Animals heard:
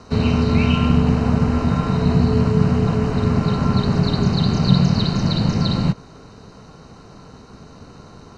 Eastern Wood pewee, Ovenbird, Scarlet Tanager